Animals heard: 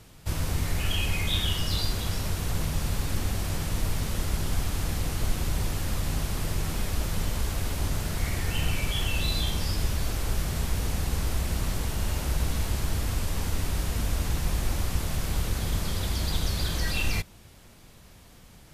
Ovenbird, Swainson's Thrush